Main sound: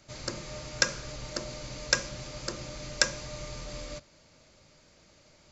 valve